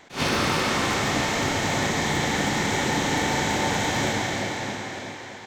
Result of a Tone2 Firebird session with several Reverbs.